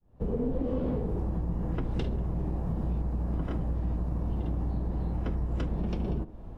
Engine 11 Wind Cracked Window Loop 031006
Just put a mic near the window. Left and Right are seperate sections of a 13 min recording. Cleaned/Edited with Cool Edit Pro 2.